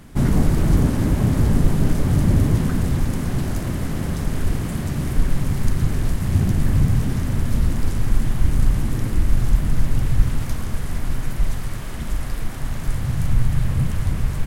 Field-recording of a thunderstorm starts with rain and nice rolling thunder.
weather, raining, thunder-storm, thunderstorm, nature, storm, lightning, rain, field-recording, thunder, flash